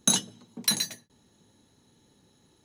22b. rattling cups
rattling coffee cups